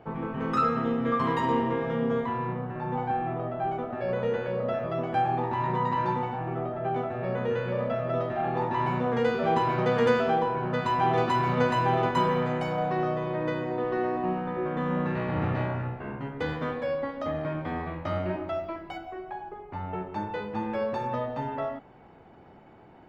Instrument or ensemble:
solo piano